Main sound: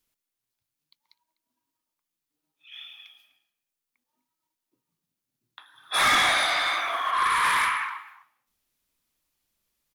sigh